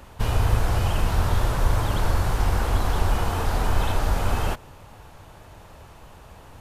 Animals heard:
Red-breasted Nuthatch, Red-eyed Vireo